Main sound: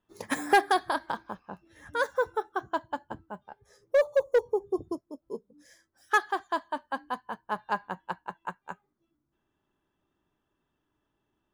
laughter